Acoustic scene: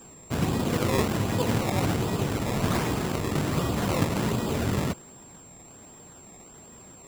park